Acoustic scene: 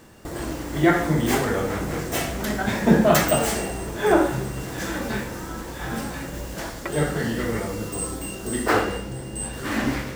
cafe